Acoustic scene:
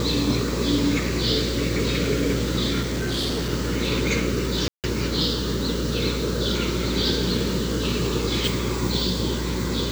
park